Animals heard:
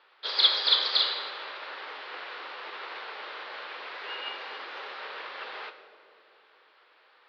Blackburnian Warbler, Ovenbird, Wood Thrush